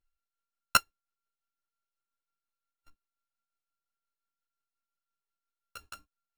Different switches being flicked and pressed in single and multiple phases.
Button, Click, Flick, Light, Off, On, OWI, Push, Switch